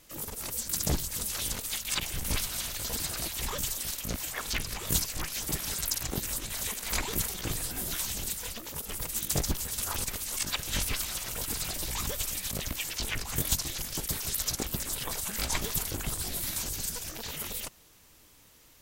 Light Electricity crackling
Another electricity crackling sound. Inspired again from Naruto anime and the sound of chidori.
Made by mouth :D
chidori, crackling, electric, electrical, lightning, sparks